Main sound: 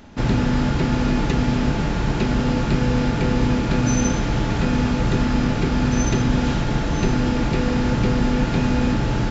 slide rail